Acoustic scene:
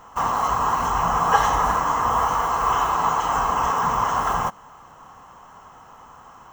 park